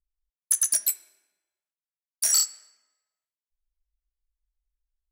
Beep sequence sci fi interface
| - Description - |
Beep sequence
| - Made with - |
Sytrus - Fl Studio.
For projects or whatever I wanted.
computer, data, interface, scifi